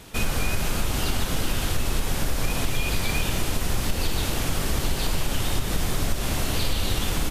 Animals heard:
American Goldfinch, Red-eyed Vireo, Tufted Titmouse